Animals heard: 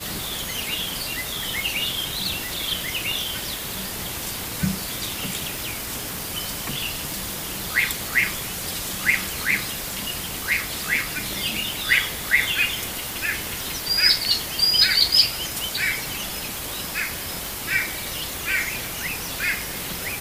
Little Bee-eater, Slate-colored Boubou, White-bellied Go-away-bird, White-browed Robin-Chat